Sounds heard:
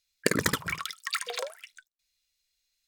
gurgling, water